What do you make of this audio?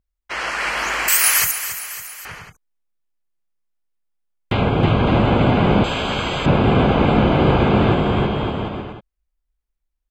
Using a variety of 1980s radios connected via a headphone output to the computer, I tuned in - across the entire bandwidth - of the MW and LW channels. I also captured the static hiss of those bands, 'dead air'. There are small clips of various stations along the way but I was looking for that 'tuning in' sound that was so familiar when radio was the central part of every teenager's life.